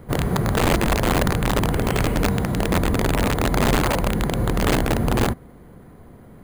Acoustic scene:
subway